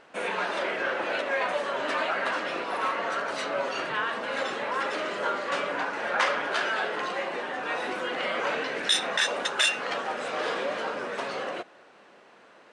Cafe crowd
This is a field recording inside a buffet style eatery.
4/2017 San Francisco Ca. USA
cafe, field-recording, crowd, plates, voices, restaurant, people, lunch, dining, talking, cafeteria, chatter, ambience